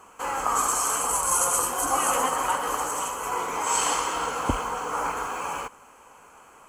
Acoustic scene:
subway station